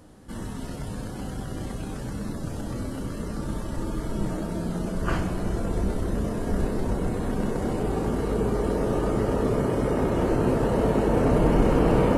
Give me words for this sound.
This was recorded from a window of my house around midnight (2008-06-08). You can hear a dog barking in the neighbourhood, the cars passing by and the trains departing from the station that is not too far. I was lucky to record two trains in a row, since at that hour they are not very frequent. This was recorded from a 2nd floor (or 3rd floor). The sound was leveled to match the level of the other sample (not normalized) and the noise cleaned (as always). However I let some residual noise to create some illusion of presence.